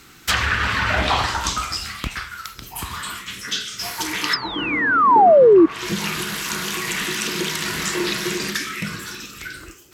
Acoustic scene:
restroom